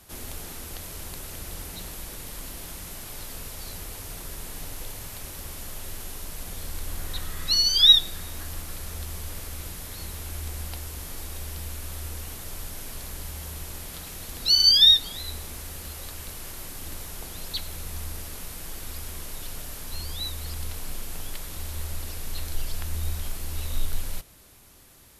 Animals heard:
Erckel's Francolin, Hawaii Amakihi